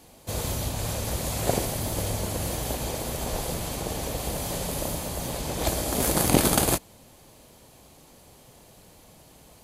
raw cheesyfireworks
Fireworks recorded with Olympus DS-40 on New Year's eve 2009.